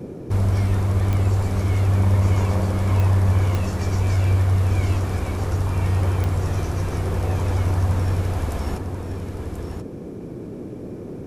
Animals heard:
Blue Jay